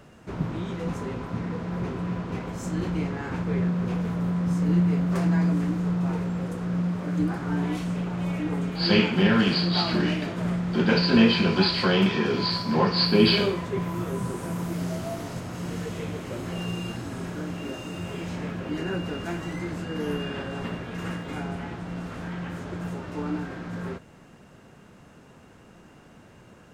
Riding the Green Line T from St. Mary's Street to Kenmore.Recorded using 2 omni's spaced 1 foot apart.
boston, field-recording, mbta, stereo, subway, t, train